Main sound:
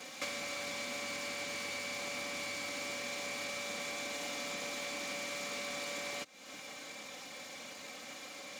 pump